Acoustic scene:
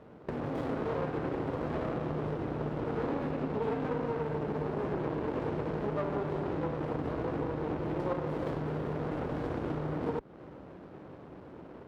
subway station